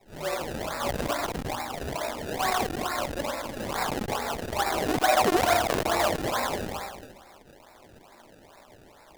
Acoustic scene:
crowded indoor